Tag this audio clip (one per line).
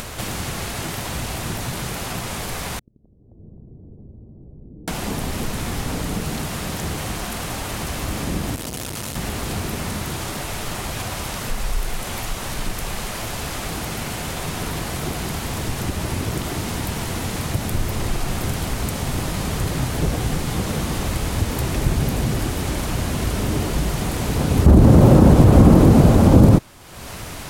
film
thunderstorm
Regen
rainstorm
field-recording
Summerstorm
Donner
thunder
noir
rain
Sommergewitter
normal